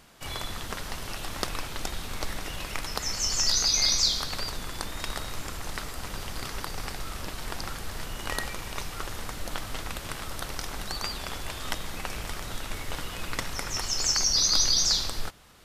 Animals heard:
American Crow, Chestnut-sided Warbler, Eastern Wood pewee, Rose-breasted Grosbeak, Wood Thrush, Yellow-rumped Warbler